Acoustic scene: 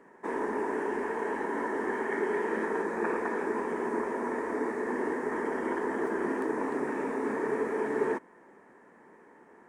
street